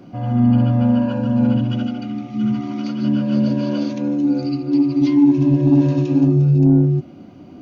playing with a box micro contact
home, made, instrument, ambient